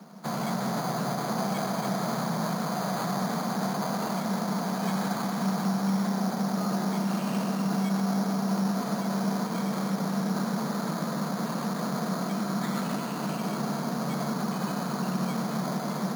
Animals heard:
Hairy Woodpecker, Red-winged Blackbird, Song Sparrow, Warbling Vireo, Yellow Warbler